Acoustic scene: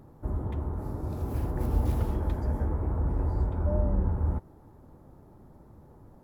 car